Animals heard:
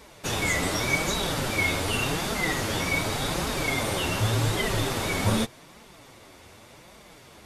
Chestnut-capped Brushfinch, Yellow-backed Oriole